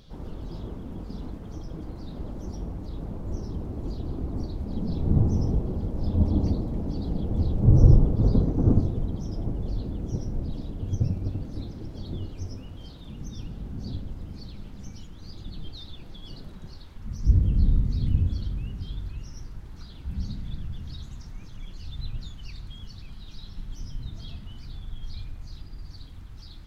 birds mild rain thunder rode NT1000
Mono recording with Rode NT1000. It's done indoors, by the window, with the window open, pointing outside. In the first plane you'll have birds (Portugal), then mild rain and some far away thunder. Some thunders are closer, pretty clear and loud. Be ware for some of my movement sounds, you may need to edit.